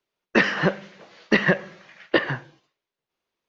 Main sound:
cough